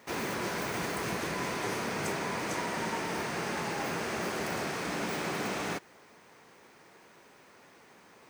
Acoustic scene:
subway station